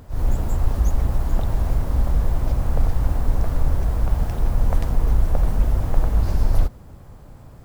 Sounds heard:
bird, wild animals, animal